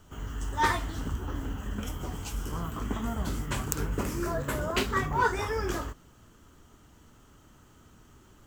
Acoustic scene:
park